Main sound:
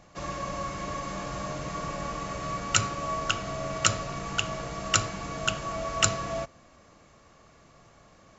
valve